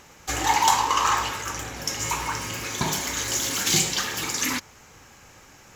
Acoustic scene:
restroom